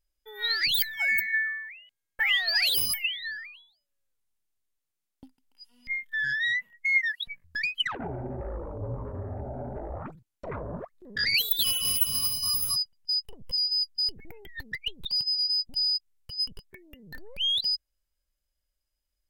Glitched Oscillations 6
Various high pitched oscillation sounds and glitches for sampling.
Made with Clavia Nord Modular.
[original filename] 2010 - Bodies.
electronic, electricity, digital, robot